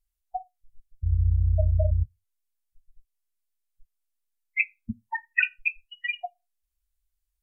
Processed this sound:
using the old noise removal algorithm from Audacity version 1.2.6 at pretty mild settings.
Undeniable alien communication :)